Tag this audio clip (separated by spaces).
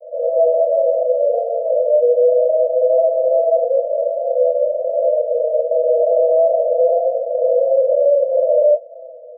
aeroplane dramatic guitar processed scratch slide sound-effect